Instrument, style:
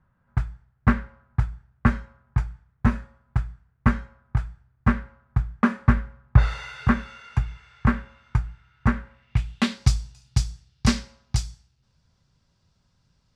drum kit, rock